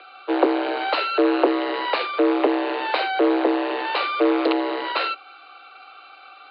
FLoWerS Viral Denial Loop 001
A few very awkward loops made with a VST called Thingumajig. Not sure if it's on kvr or not, I got it from a different site, I forgot what though, if you find it please link to it!
noise, loop, weird, strange, arrythmic, awkward